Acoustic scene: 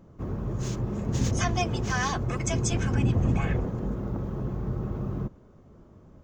car